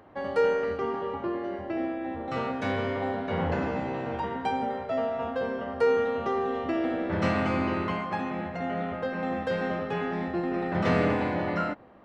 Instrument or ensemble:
solo piano